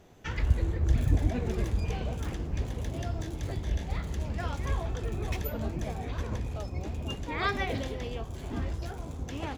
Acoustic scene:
residential area